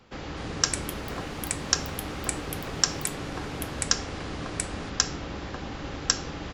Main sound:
valve